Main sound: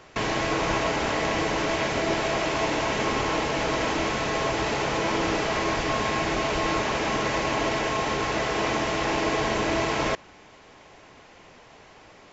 fan